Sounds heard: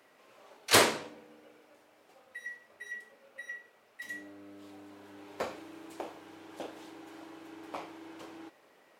footsteps, microwave